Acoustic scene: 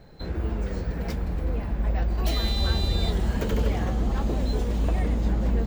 bus